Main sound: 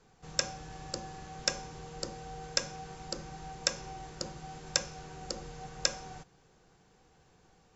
valve